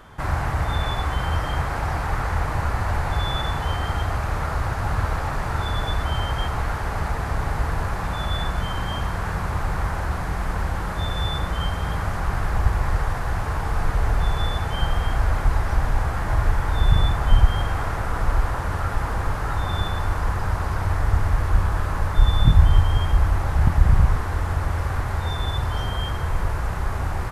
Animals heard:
Black-capped Chickadee